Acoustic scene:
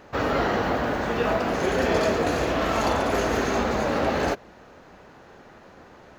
crowded indoor